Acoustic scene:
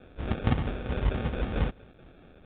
street